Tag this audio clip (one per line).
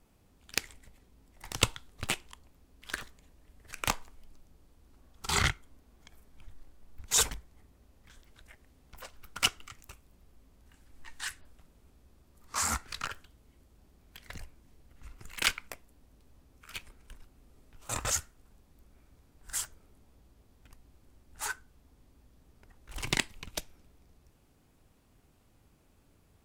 creak
foley
handle
mask
rubber
silicone
slip
squeak
stretch
water